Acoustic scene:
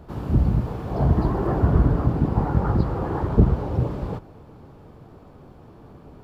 park